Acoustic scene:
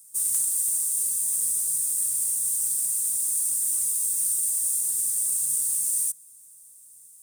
restroom